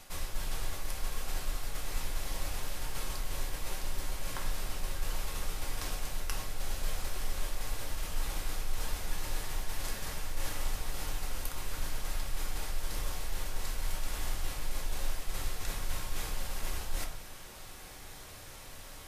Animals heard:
American Crow